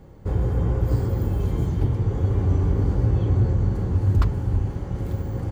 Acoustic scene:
car